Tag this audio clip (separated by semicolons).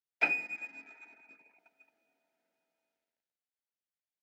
keys; piano; reverb; sustain; old; complete; notes